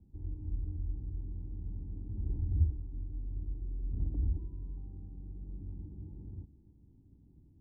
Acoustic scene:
car